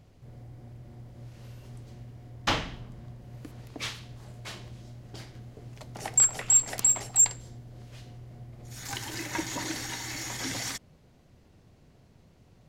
Someone washing their hands in a large bathroom, recorded close to the sink.
paper, washing, wash, dispenser, bathroom, hands, towel, water, rinse, soap